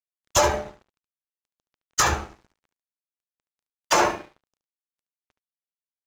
Simple effect of bullet that hits the car :) I just made it because I could not find it here.